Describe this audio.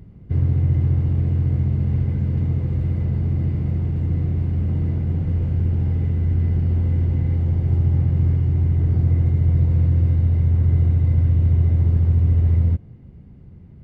Inside diesel train cruise
Fieldrecording inside a dutch diesel train cruising.
Sounds of railway and diesel engine.
Diesel, Engine, field-recording, Railway, Train